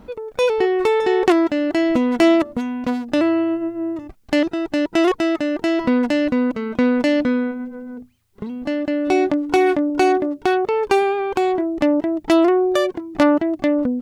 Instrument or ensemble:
acoustic guitar